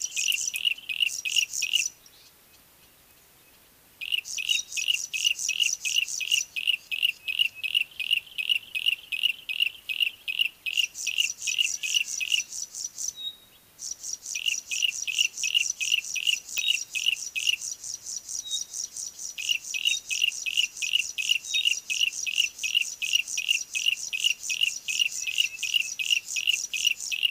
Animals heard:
Pale Prinia, Pygmy Batis, Yellow-breasted Apalis